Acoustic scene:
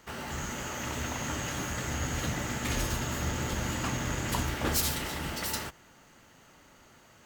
kitchen